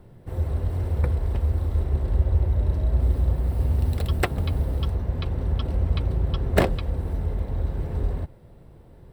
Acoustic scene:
car